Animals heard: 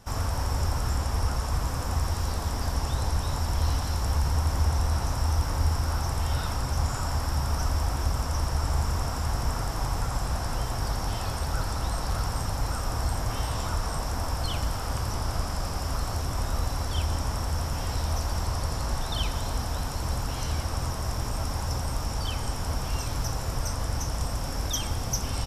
American Goldfinch, Northern Flicker, Swamp Sparrow